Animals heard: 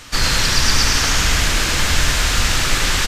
Black-throated Blue Warbler